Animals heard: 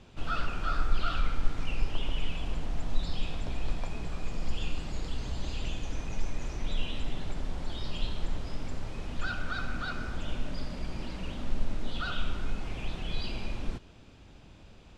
American Crow, Black-and-white Warbler, Pine Warbler, Red-eyed Vireo, Tufted Titmouse